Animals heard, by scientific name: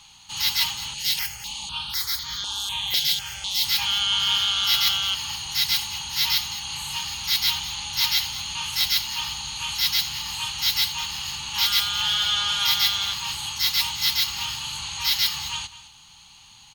Pterophylla camellifolia